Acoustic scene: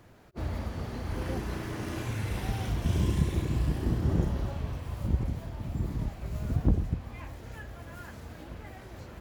residential area